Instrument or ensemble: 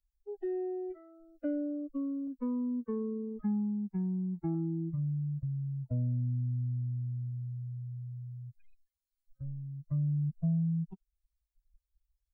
electric guitar